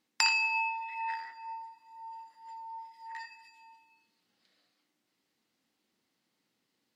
Sound of a tibetan singing bowl for meditation